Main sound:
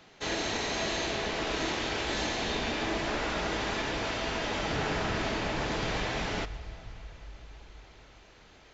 fan